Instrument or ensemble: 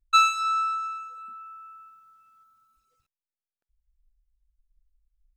harpsichord